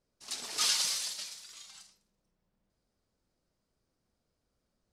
glass12-proc
A bucket of broken glass tipped out above a 1m drop. Some noise removed, audio normalized.
glass, field-recording, broken-glass, pour